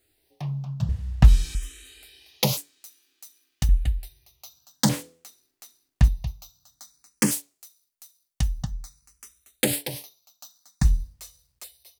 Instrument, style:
drum kit, rock